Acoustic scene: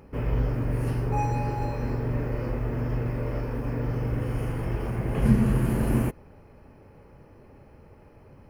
elevator